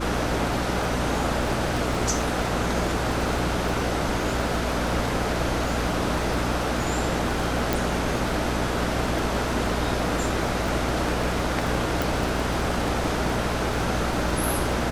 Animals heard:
Rufous-capped Warbler